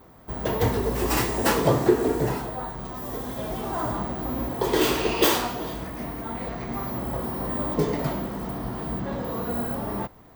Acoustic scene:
cafe